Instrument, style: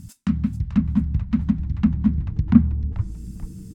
drum kit, neworleans